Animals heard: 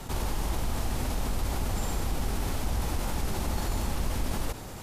Black-throated Green Warbler, Brown Creeper